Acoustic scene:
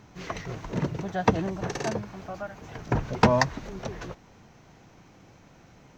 car